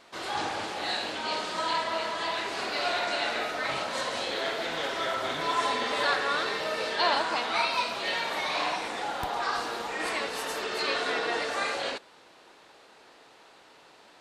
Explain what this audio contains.
washington americanhistory lobby
Inside the lobby at the American History Museum on the National Mall in Washington DC recorded with DS-40 and edited in Wavosaur.